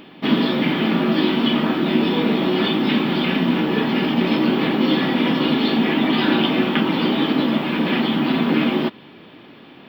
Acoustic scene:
park